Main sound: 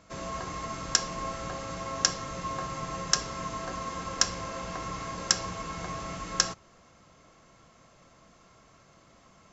valve